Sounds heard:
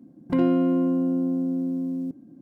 electric guitar, guitar, plucked string instrument, musical instrument, music